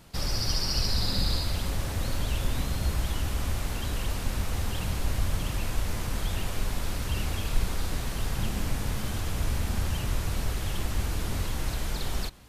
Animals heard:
Eastern Wood pewee, Ovenbird, Pine Warbler, Red-eyed Vireo